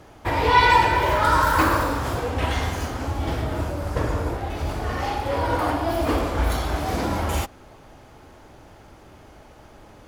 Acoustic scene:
restaurant